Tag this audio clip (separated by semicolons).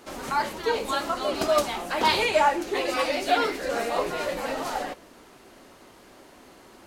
lockers; school; crowd; high; int; hallway